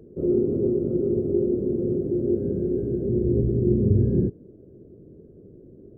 Dark Ambient 023
ambience, ambient, atmo, background, background-sound, evil, experimental, film, horror, oscuro, ruido, soundscape, tenebroso, terror, white-noise